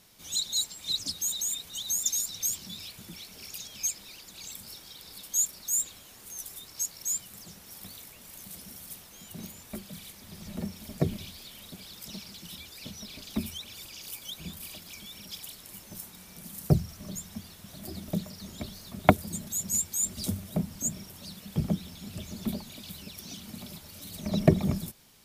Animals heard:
Red-cheeked Cordonbleu, White-browed Sparrow-Weaver